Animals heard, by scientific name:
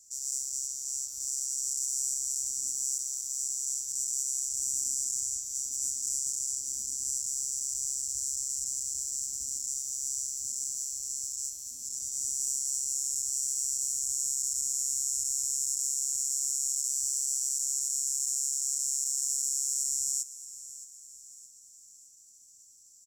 Diceroprocta eugraphica